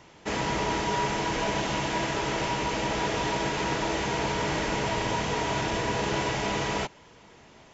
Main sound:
fan